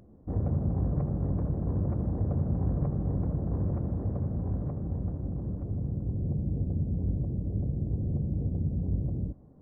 womb secret
noise warm storm
noise, warm